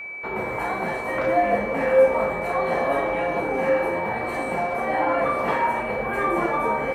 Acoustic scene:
cafe